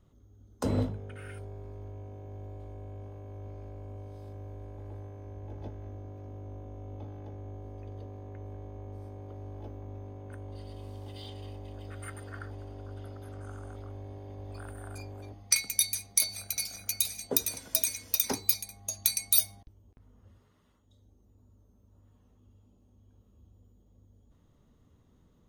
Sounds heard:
coffee machine, cutlery dishes